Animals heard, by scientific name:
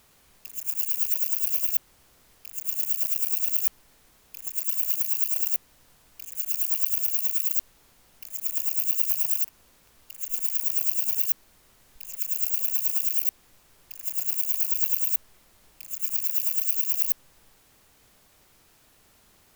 Parnassiana chelmos